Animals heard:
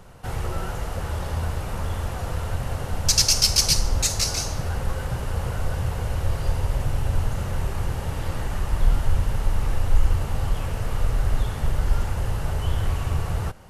Gray Catbird